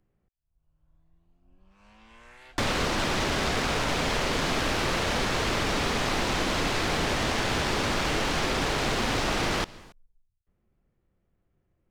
Subaru Impreza STI near drive around to the right
impreza, near, Subaru